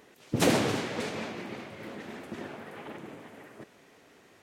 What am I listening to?
Close thunder from a lightning strike, this was edited in audacity